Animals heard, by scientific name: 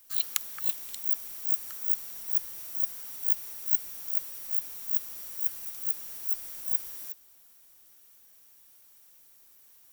Metrioptera saussuriana